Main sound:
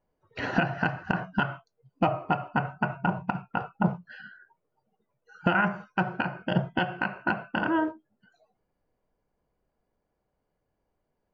laughter